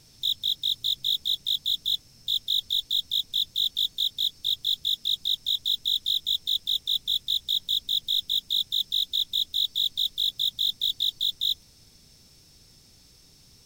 autumn insects2
autumn, fall, field-recording, forest, insects, japan, japanese, nature